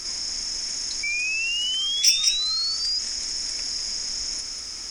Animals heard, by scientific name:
Dendropsophus minutus